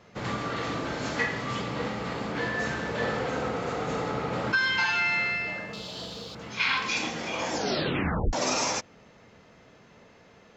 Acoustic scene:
elevator